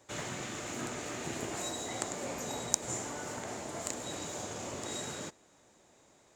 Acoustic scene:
subway station